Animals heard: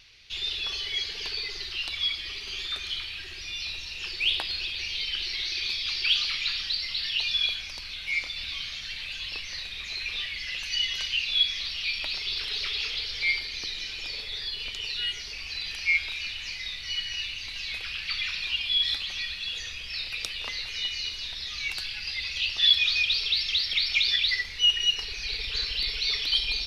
Hawaii Amakihi, Hawaii Creeper, Iiwi, Omao, Red-billed Leiothrix, Warbling White-eye